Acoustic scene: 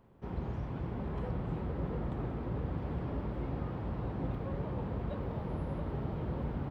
park